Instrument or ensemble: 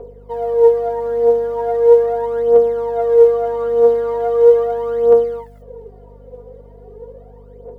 bassoon